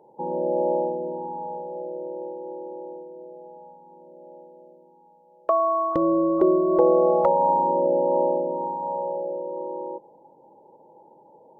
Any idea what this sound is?
Tones Retro Soothing Radiohead Bell
Soothing bells calming your mind. Kind of getting Radiohead Kid A vibes over here.
soothing, relaxation, analog, magic, asmr, vintage, retro, tone, relax, oldschool, bell